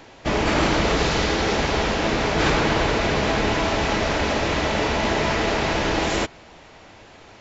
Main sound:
fan